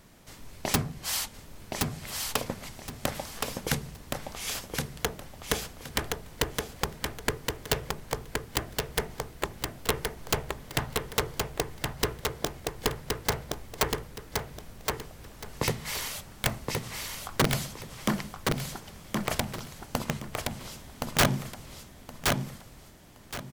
ceramic 13b sportshoes shuffle tap threshold
Shuffling on ceramic tiles: sport shoes. Recorded with a ZOOM H2 in a bathroom of a house, normalized with Audacity.